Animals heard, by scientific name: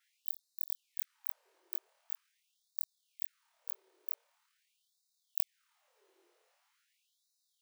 Cyrtaspis scutata